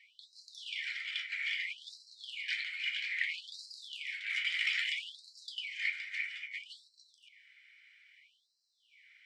A rubber nut shaker "roll" recorded for about 7 secnods on a fairly cheap mic, noise removed, and amplified to max volume without distortion.
jingle, long, nut, roll, rubber, rubber-nut-shaker, shaker, wood